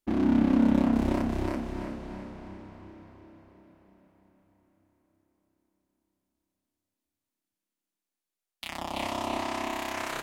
synth monstar 02
synth created in reason. using the subtractor. of course added scream, flange, phaser, filter, distortion, compressor, unison. delay and reverb.
alien, dark, distorted, drumstep, dubstep, growl, monster, neurofunk, psybreaks, psytrance, rip, synth, techfunk, wobble